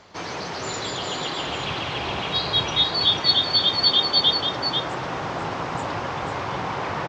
180510-bird Sokolec
10.05.2018: around 11.00 a.m. Field recording made in the meadow located in front of the European House of Youth Meetings in Sokolec (Lower Silesia, Poland). Sunny but windy weather, some road noises. No processing, recorder zoom h4n with internal mics.